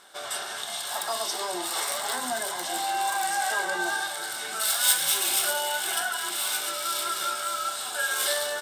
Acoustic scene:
crowded indoor